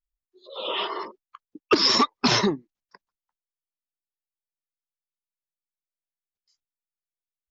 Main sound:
cough